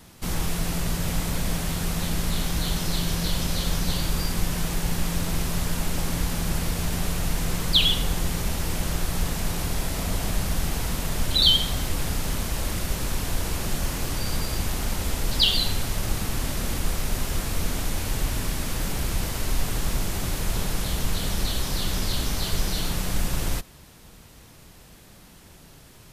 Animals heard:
Black-throated Green Warbler, Blue-headed Vireo, Ovenbird